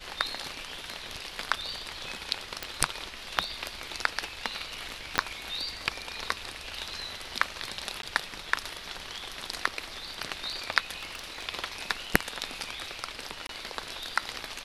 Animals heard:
Iiwi, Red-billed Leiothrix